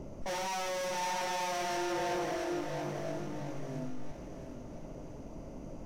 This sound almost sound's like a monster screaming and screeching quietly almost and sound's like it's echoing as well.